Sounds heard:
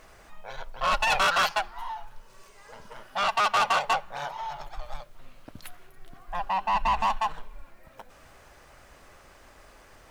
fowl, livestock and farm animals and working animals, animal